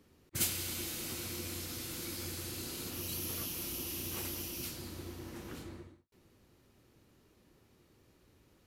Bus-doors-sound-effect
bus, bus-stop, busstop, cars, traffic, transporation